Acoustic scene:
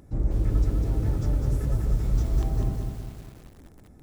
car